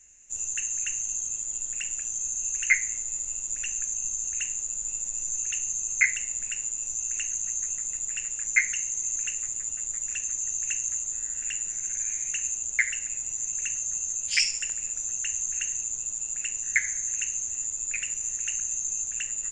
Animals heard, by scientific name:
Dendropsophus minutus, Leptodactylus podicipinus, Pithecopus azureus